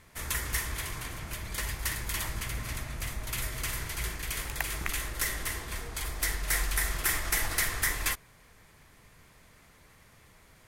SonicSnap SASP PauJordiJoanMarc
Field recordings from Santa Anna school (Barcelona) and its surroundings, made by the students of 5th and 6th grade.
6th-grade, cityrings, sonicsnaps, spain